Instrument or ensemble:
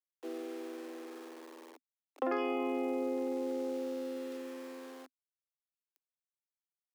electric guitar